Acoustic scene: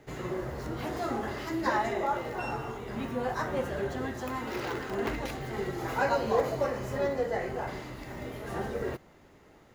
cafe